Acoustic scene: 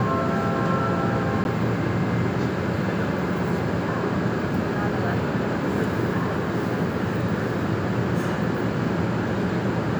subway